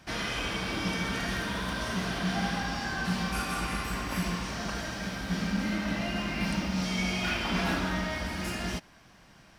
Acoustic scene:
cafe